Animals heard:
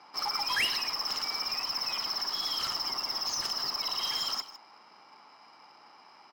Klaas's Cuckoo